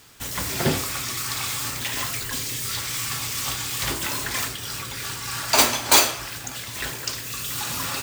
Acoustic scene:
kitchen